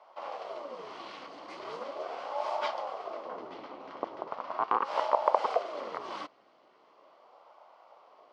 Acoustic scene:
elevator